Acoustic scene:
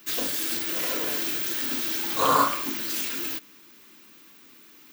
restroom